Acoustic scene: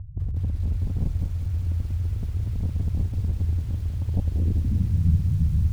bus